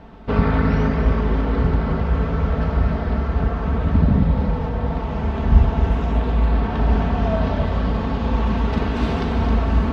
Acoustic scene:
residential area